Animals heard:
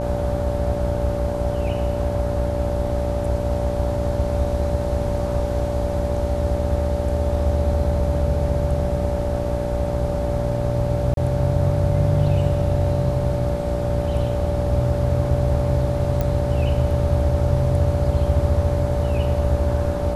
Baltimore Oriole, Red-eyed Vireo